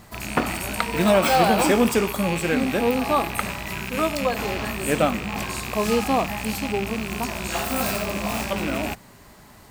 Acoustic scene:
restaurant